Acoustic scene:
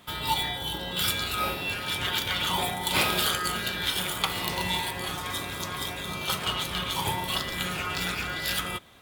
restroom